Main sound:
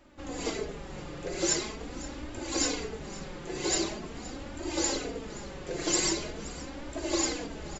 slide rail